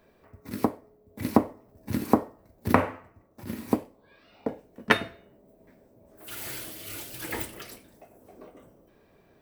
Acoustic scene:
kitchen